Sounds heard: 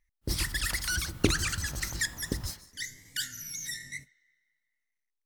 squeak, writing, domestic sounds and home sounds